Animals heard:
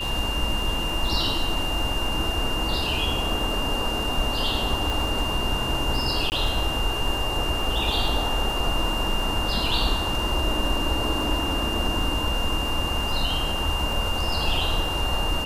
Red-eyed Vireo